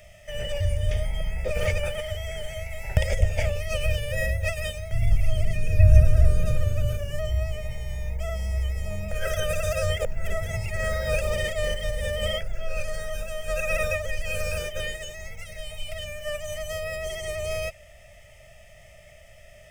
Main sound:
mosquito